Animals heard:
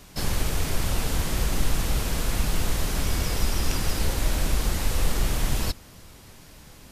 Yellow-rumped Warbler